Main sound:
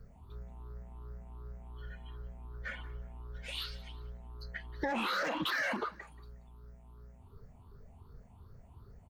sneeze